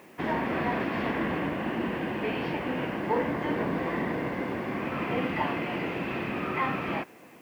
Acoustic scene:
subway